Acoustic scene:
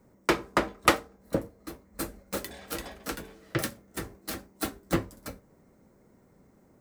kitchen